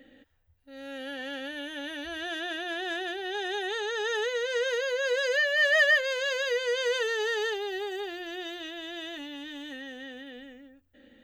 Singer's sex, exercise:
female, scales